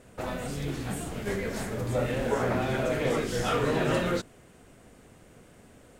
crowded-lecturehall
Lecture hall before a class. Recorded with a RØDE i-XY